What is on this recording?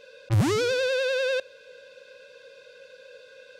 Short sound effects made with Minikorg 700s + Kenton MIDI to CV converter.